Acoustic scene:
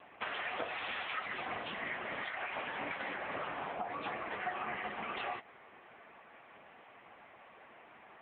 restroom